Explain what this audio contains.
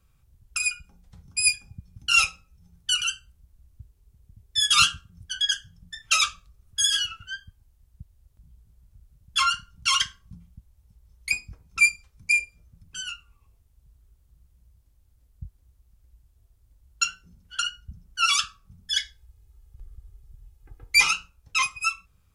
squeaky valve
a shower valve turned on - water turned off. It made a nice squeak.
SonyMD (MZ-N707)